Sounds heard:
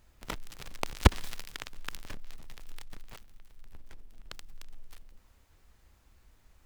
crackle